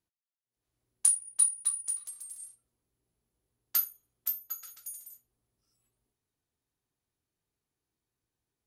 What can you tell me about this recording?
munition shells
Dropping shotgun shell casings onto cement.